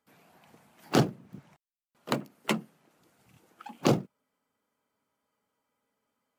Opening and closing a car door
Opening and closing the passenger-side door of a 2007 Toyota Camry.
Camry, close, closing, door, opening